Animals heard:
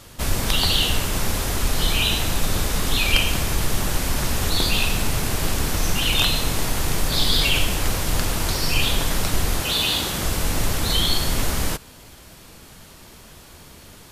Red-eyed Vireo